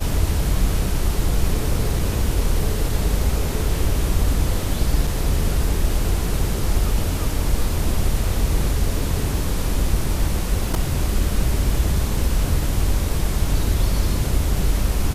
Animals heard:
Magnolia Warbler